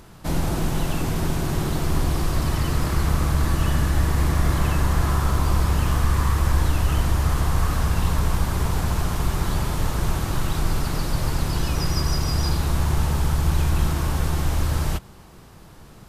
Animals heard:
Red-eyed Vireo, Yellow-rumped Warbler